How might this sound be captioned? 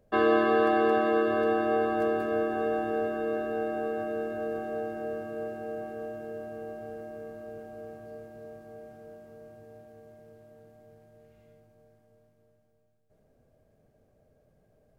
1 gustav becker westminster quarter
1920s Gustav Becker wall clock chiming the quarter hour.
Recorded with Rode NT2A microphone.